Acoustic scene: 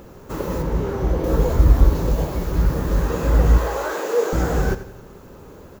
residential area